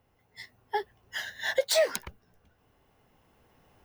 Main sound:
sneeze